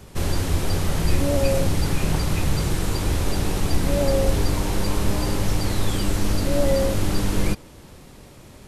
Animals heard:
unidentified bird